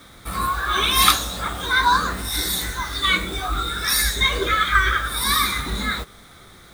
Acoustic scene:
residential area